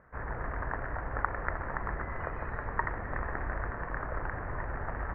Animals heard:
Black-capped Chickadee